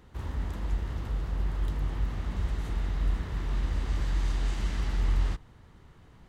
Semi-quiet street in city, cars passing by, Light rain and raindrops from trees, Distant traffic noise
Ambience of a quiet street in Hamburg with light rain, cars passing by frequently, sound of light rain and raindrops from trees, traffic noise in the distance is very audible.
Recorded with a ~30cm AB pair of Neumann KM183 Microphones on a Zoom H4.
atmo, cars, semiquiet, raindrops, hamburg, street, traffic, atmosphere, passing, city